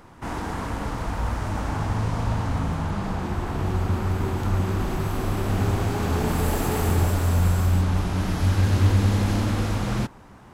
street noise on 3rd st and 94 hwy on ramp